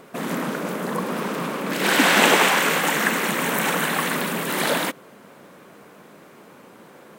20070820.fjord.beach.03
sounds at a fjord's beach at Qaleragdlit. You can hear wawes splashing, a nearby stream, wind rumbling... Recorded with a pair of Soundman OKM mics plugged into a Fel BMA1 preamp. Recorder was an iRiver H320.
environmental-sounds-research, field-recording, greenland, stream